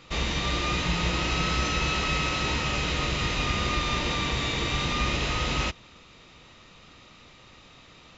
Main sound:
pump